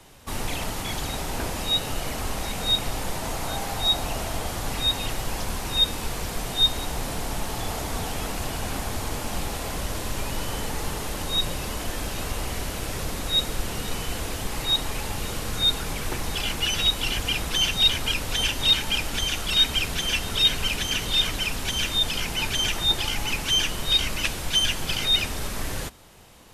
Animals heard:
Crested Francolin, Pygmy Batis